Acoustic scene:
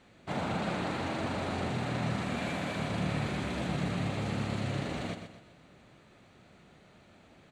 street